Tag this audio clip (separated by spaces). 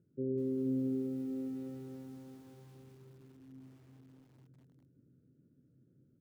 flickr kayageum pluck string zither guzheng acoustic zheng kayagum koto